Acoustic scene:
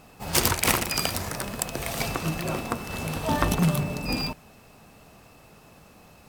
elevator